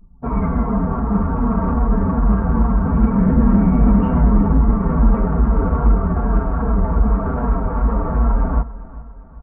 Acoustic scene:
park